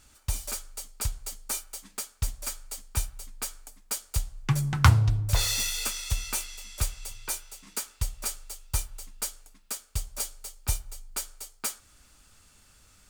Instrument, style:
drum kit, neworleans